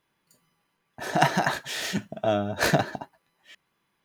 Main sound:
laughter